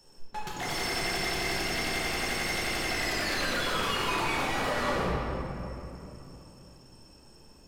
Gabe Leadon
Yeah a lead.. you trance bitches!
coleco, experimental, rythmic-distortion, core, just-plain-mental, bending, murderbreak, glitch, circuit-bent